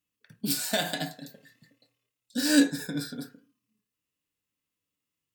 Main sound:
laughter